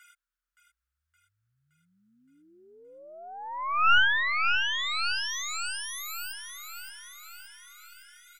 Sine Waveform Sweep from 0 to 16 kHz. This was just an excuse to see the pretty colours in the waveform preview :) Made with Sytrus software synthesiser in FL Studio at 64X oversampling.